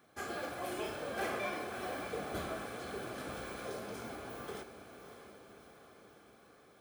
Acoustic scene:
cafe